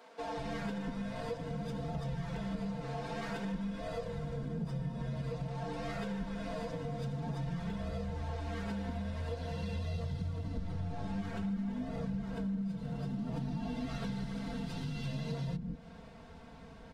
HV-longtrainidea
This is not a friendly train, maybe a train of war with dangerous cargo.
Made with Nlog PolySynth and B-step sequencer, recorded with Audio HiJack, edited with WavePad, all on a Mac Pro.